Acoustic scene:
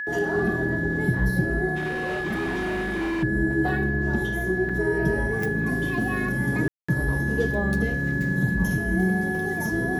crowded indoor